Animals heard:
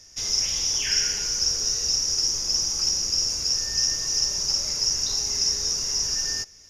Buff-throated Woodcreeper, Hauxwell's Thrush, Plumbeous Pigeon, Purple-throated Fruitcrow, Screaming Piha